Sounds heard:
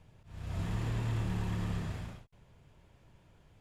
accelerating and revving and vroom, car, motor vehicle (road), vehicle, engine